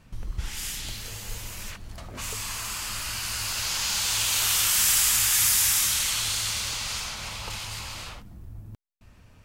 An eraser sliding across the chalk tray.